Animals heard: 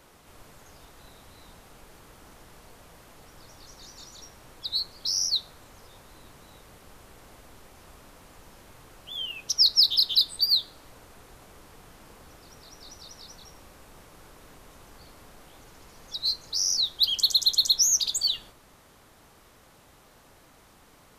Fox Sparrow, MacGillivray's Warbler, Mountain Chickadee